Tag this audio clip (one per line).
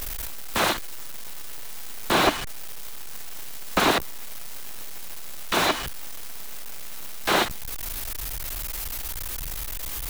channel
static
change
tv
blips